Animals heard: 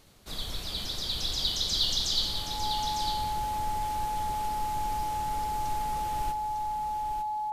Ovenbird